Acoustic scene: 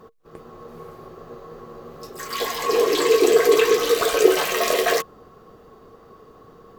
restroom